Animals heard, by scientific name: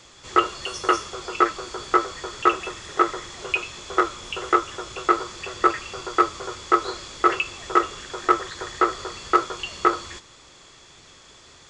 Boana bischoffi, Boana faber, Boana leptolineata, Elachistocleis bicolor, Sphaenorhynchus surdus